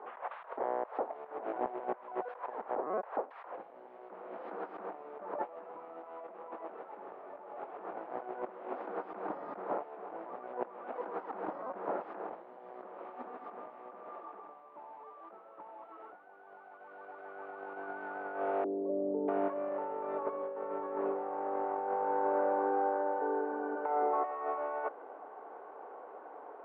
Chiptuned ROck Music
Trailer music for a school project